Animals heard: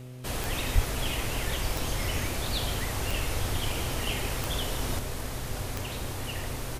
Black-headed Grosbeak, Hermit Warbler